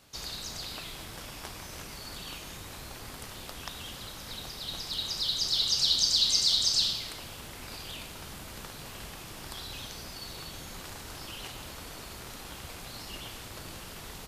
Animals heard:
Black-throated Green Warbler, Eastern Wood pewee, Ovenbird, Red-eyed Vireo